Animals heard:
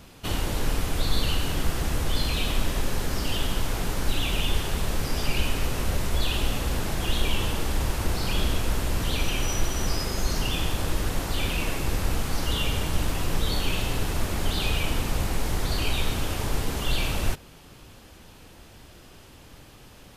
Black-throated Green Warbler, Red-eyed Vireo